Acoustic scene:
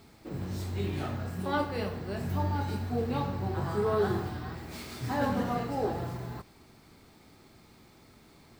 cafe